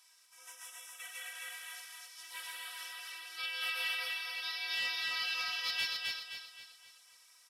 pipe resonator reverb granular-synthesis processed-sound sound-effect